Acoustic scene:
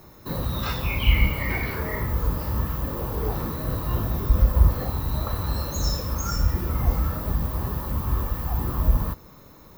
park